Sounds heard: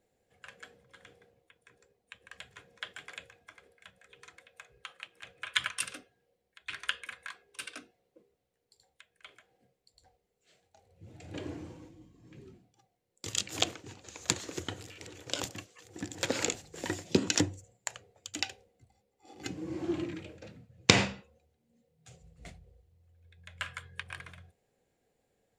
keyboard typing, wardrobe drawer open close